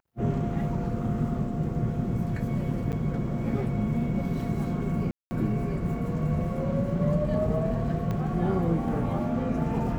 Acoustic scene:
subway